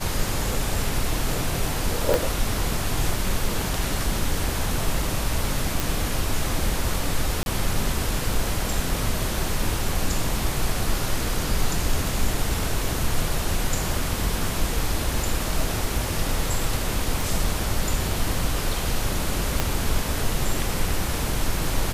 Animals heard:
Blackburnian Warbler